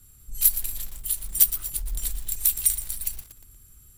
campanilla puerta
little bell on the door to anounce a new customer
door, bell, ding